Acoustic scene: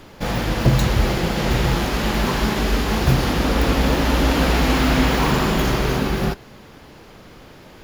elevator